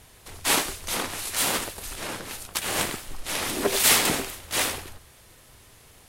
Snow and dryLeaves02
Various footsteps in snow and dryleaves
foot, ice, Snow, winter, running, frost, leaves, footstep, step, walk